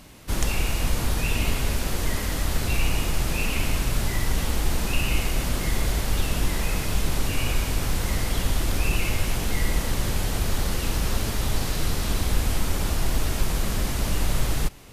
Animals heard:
American Robin